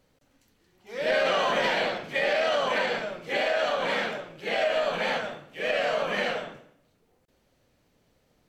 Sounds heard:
crowd, singing, human group actions, human voice